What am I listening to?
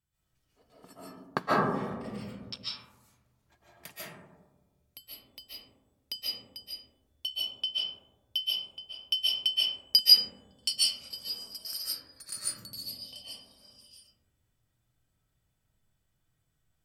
Indoor Beer Bottle Dishes Noises Various Miscellaneous
Miscellaneous sounds made by a beer bottle. Cap open, fork clink, etc.
indoor, kitchen, soundeffects, wood